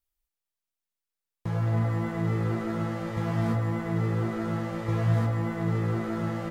140 sound fx 9
140-bpm dubstep sound-fx
140-bpm, dubstep, sound-fx